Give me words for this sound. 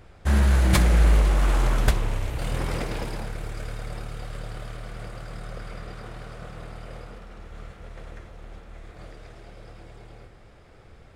International, vm 1930. Ohiajo asfaltilla hitaasti läheltä vaihtaen kohdalla, moottorin köhähdys.
Paikka/Place: Suomi / Finland / Hattula, Metsäkylä
Aika/Date: 07.08.1991